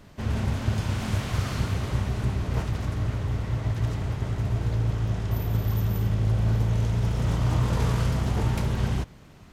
Thailand tuk tuk motorcycle taxi on board various speeds, slow down and accelerate
exhaust, on-board, field-recording, motorcycle, various, tuk, Thailand, taxi